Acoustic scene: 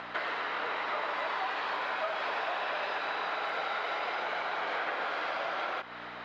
residential area